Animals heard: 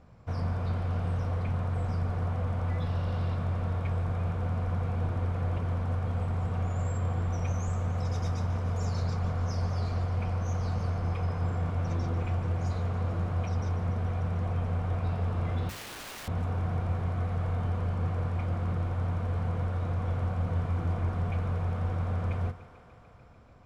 European Starling, Red-winged Blackbird